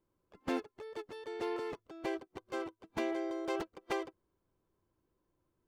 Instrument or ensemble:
acoustic guitar